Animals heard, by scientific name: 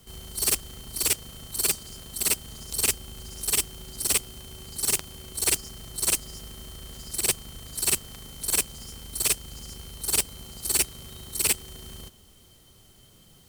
Pholidoptera macedonica